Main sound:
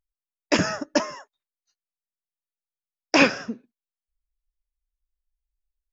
cough